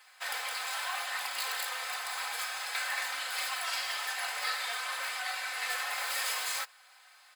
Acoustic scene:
crowded indoor